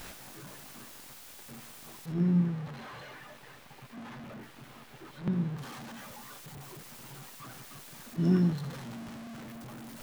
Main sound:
sigh